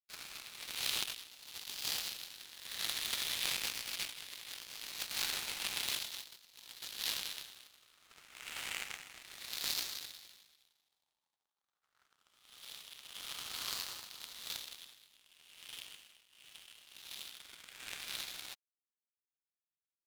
This sample is part of the "Space Drone 3" sample pack. 1minute of pure ambient space drone. Dense wind noises.
space, reaktor, drone